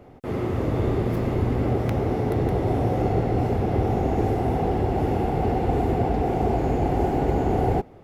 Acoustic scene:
subway